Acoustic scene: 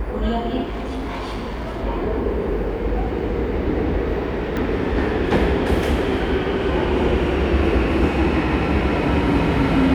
subway station